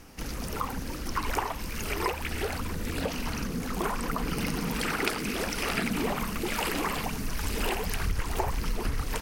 lake boadella waves
Binaural field-recording of the small waves created at the Boadella artifical lake in Catalonia.
okm-II, waves, water, lake, field-recording, soundman, h1, nature, binaural, zoom, boadella, ambiance